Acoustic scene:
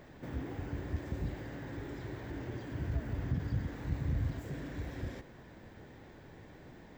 residential area